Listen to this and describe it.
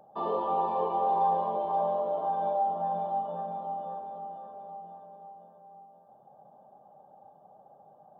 Fmaj-Rain2pad
Pad, created for my album "Life in the Troposphere".